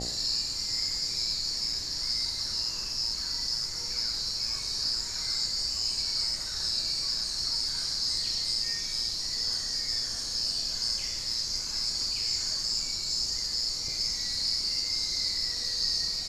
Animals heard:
Black-faced Antthrush, Fasciated Antshrike, Hauxwell's Thrush, Long-winged Antwren, Thrush-like Wren, unidentified bird